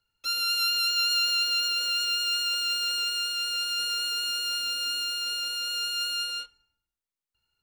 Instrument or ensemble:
violin